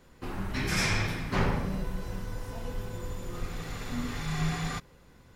subjetive transit from apartment door to elevator to lobby.